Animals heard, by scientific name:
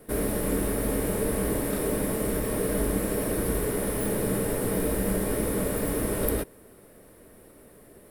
Isophya longicaudata